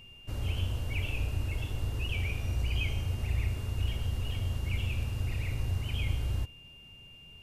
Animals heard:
American Robin, Black-throated Green Warbler